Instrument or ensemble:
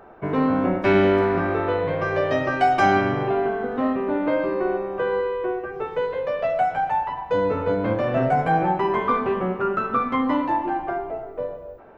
solo piano